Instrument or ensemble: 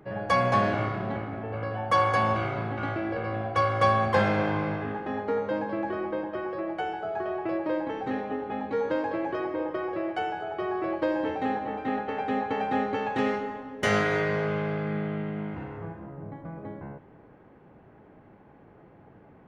solo piano